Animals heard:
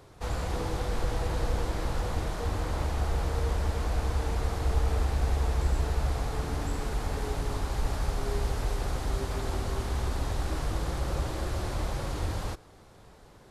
unidentified bird